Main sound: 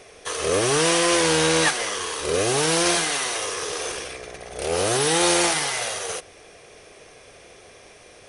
chainsaw